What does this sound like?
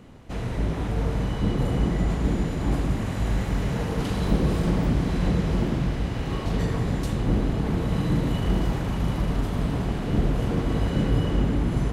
This one was very close to the Shard, in London, in the St.Thomas street. Surrounded by restaurants, a railway (you can hear the overground very well). It was a busy friday afternoon/evening. Enjoy the sounds!